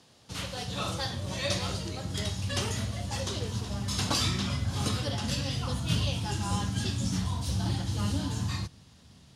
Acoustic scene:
restaurant